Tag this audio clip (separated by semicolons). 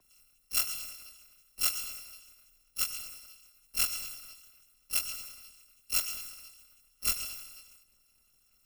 trombone; staccato; brass; horn